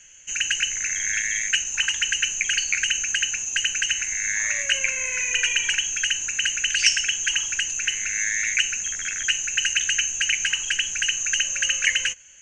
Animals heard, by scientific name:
Dendropsophus minutus, Dendropsophus nanus, Leptodactylus podicipinus, Physalaemus albonotatus, Pithecopus azureus